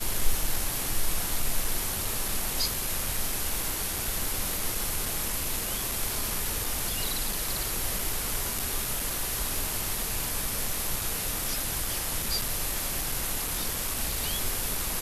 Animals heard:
Hawaii Amakihi, House Finch, Warbling White-eye